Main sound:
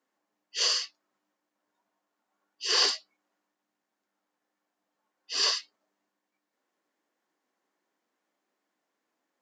sniff